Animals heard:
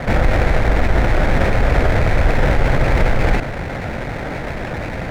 Winter Wren